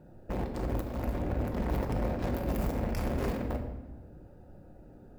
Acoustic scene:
residential area